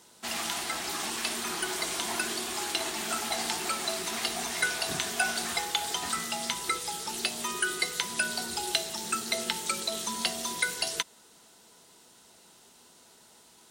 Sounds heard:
phone ringing, running water, toilet flushing